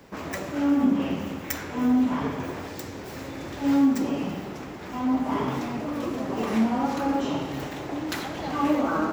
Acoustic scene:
subway station